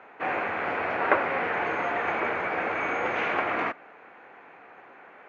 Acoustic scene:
residential area